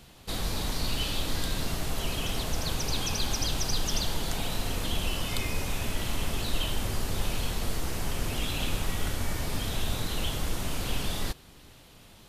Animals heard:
Eastern Wood pewee, Ovenbird, Red-eyed Vireo, Wood Thrush